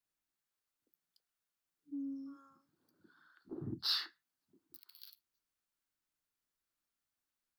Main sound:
sneeze